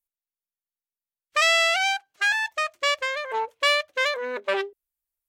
Another simple lick in Am @ 105 bpm